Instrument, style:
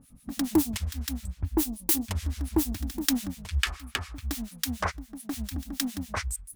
drum kit, latin